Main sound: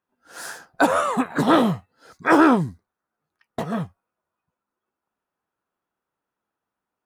throat clearing